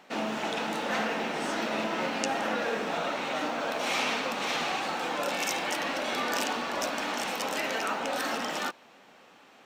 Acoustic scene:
cafe